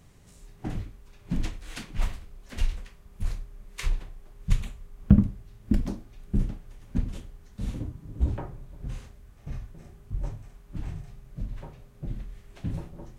jf Footsteps
Footsteps on creaky, hardwood floor.
footsteps, walking